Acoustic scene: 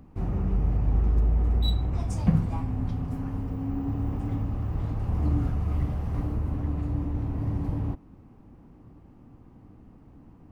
bus